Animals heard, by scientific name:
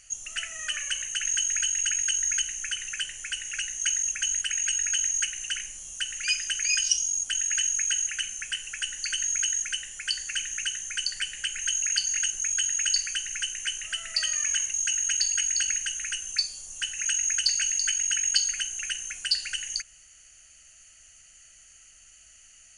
Dendropsophus minutus, Dendropsophus nanus, Leptodactylus podicipinus, Physalaemus albonotatus